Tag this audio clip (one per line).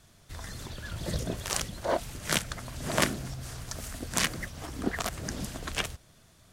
grass
nature
south-spain
pasture
field-recording